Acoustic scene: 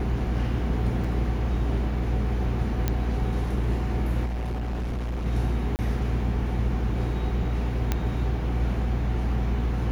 subway station